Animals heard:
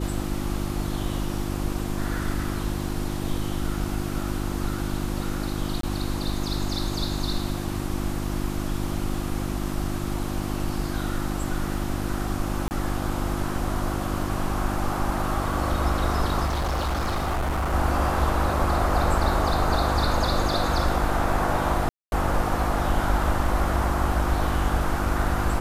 American Crow, Ovenbird, Red-eyed Vireo